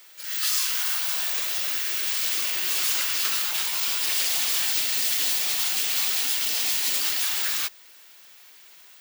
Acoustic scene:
kitchen